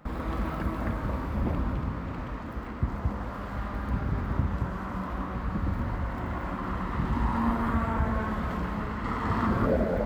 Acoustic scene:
street